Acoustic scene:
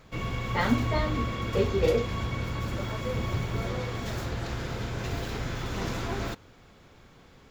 subway